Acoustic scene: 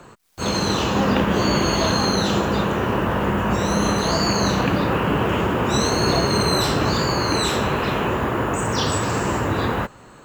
park